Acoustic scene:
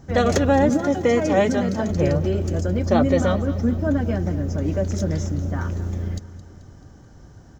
car